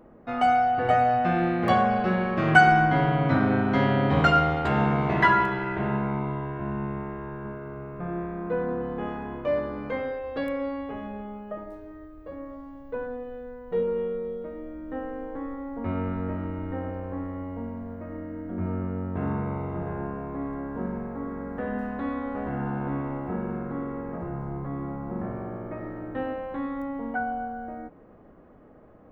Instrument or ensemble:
solo piano